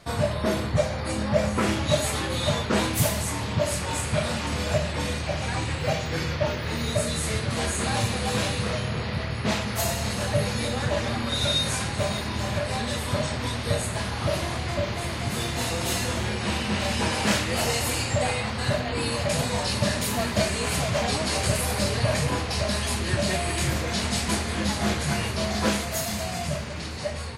street music
Grabación de músicos urbanos realizada al pasar por calle concurrida de Coatepec, Veracruz, México. / Recording of urban musicians performed as i pass through the busy street of Coatepec, Veracruz, Mexico.
marimba, urban-ambiance, street-sound, urban-mix-sounds, street-music, mexico, musicians